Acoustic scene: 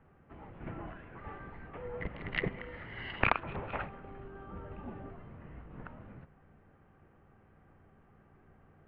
crowded indoor